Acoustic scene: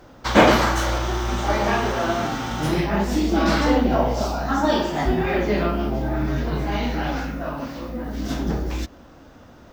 crowded indoor